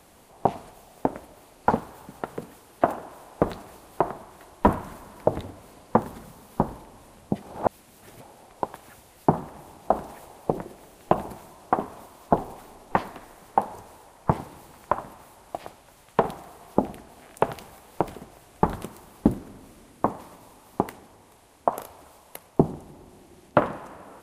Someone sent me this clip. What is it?
steps in the church
floor, heels, church, steps, wood, reverb